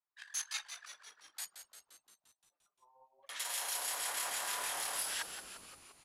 Plumber with jackhammer 3
Plumber with jackhammer breaks through the wall full of tiles
Recorded in the room with zoom H1n
wall, man-at-work, construction, shatter, plumber, Jackhammer, break, demolish, demolition